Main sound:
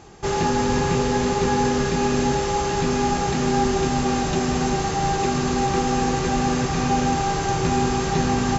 slide rail